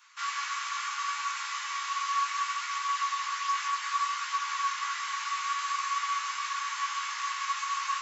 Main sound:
fan